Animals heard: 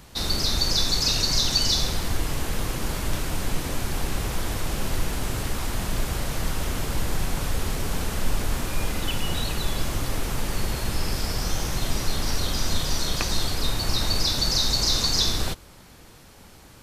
Black-throated Blue Warbler, Ovenbird, Swainson's Thrush